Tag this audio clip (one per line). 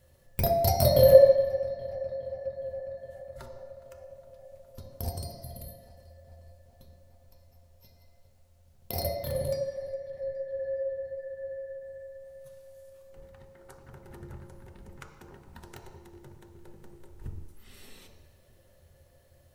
computer
hardware
videocard
horror
scary
chime
waterphone
creepy
dissonant
spooky
bell
ding
eerie
plucked